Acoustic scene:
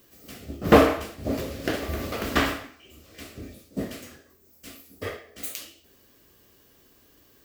restroom